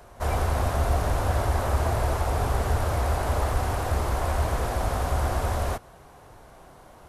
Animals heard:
Song Sparrow